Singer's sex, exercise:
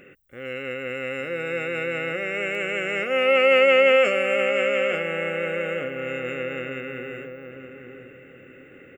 male, arpeggios